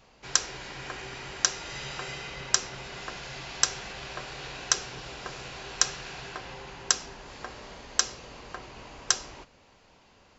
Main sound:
valve